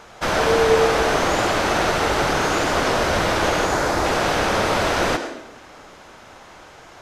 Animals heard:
White-tipped Dove